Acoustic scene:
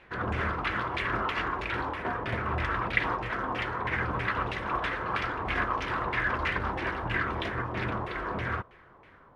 kitchen